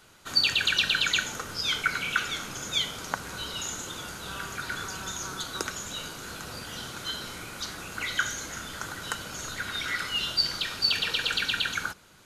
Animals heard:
Apapane, Omao, Warbling White-eye